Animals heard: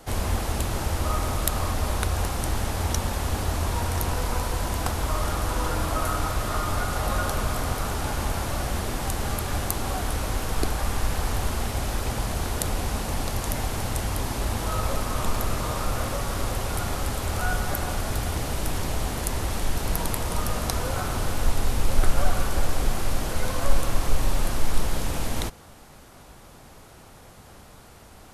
Canada Goose